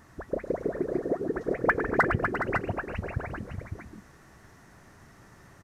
plastic wobble
I recorded this straight onto my Mac microphone. Its a round piece of plastic that i wobbled.
plastic, wobble